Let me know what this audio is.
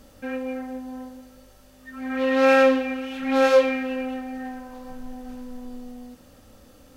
Flute Play C - 01
Recording of a Flute improvising with the note C